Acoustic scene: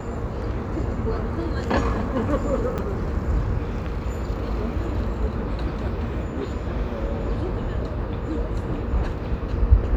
park